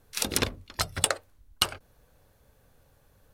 Metal Tick - Impact Machine UI
tick, interface, handling, metal, ui, iron, switch